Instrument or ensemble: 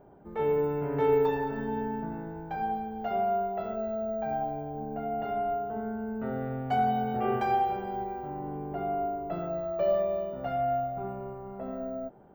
solo piano